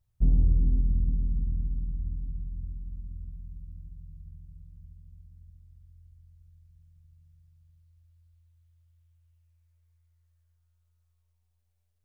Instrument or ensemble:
bass drum